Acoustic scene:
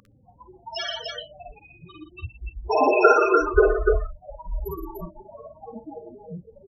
kitchen